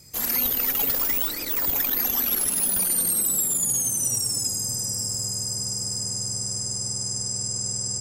A piercing scifi effect drone.